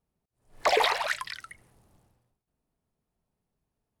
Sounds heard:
water, splash and splatter, liquid